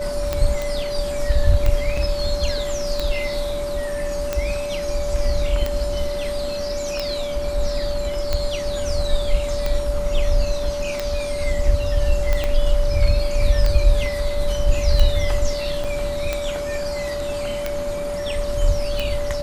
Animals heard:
Rufous-collared Sparrow, Yellow-backed Oriole